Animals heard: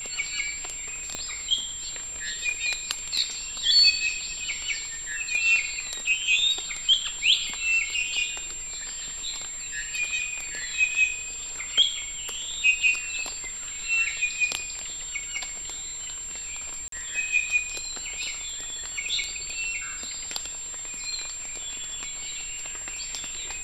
Hawaii Amakihi, Iiwi, Red-billed Leiothrix